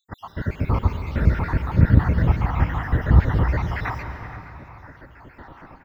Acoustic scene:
street